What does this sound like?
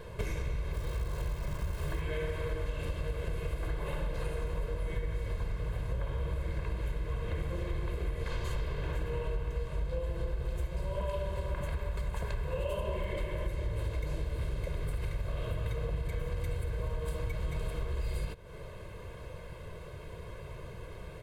09-kiev-church-priest-blessing-squeek
Inside an orthodox church in kiev, we can hear hushed voices and a priest blessing people. This recording has a typical sneaker squeek on the stone floor.
priest, kiev, field-recording, orthodox, squeak, church, blessing